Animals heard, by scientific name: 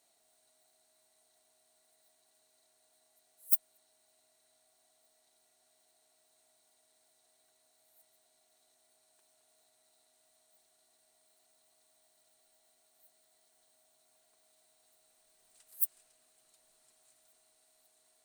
Poecilimon affinis